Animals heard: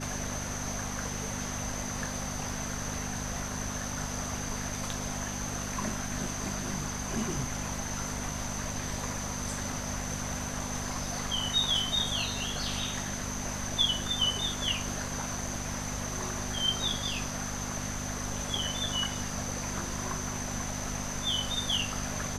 Rufous-breasted Wren